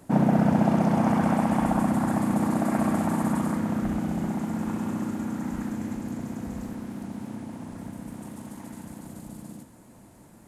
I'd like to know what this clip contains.
PZL 104 WILGA FLIGHT
Recorded by ZOOM H4 in summer 2011 (Radawiec)
aeroplane, field-recording